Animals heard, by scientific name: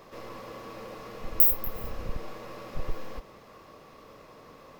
Acrometopa servillea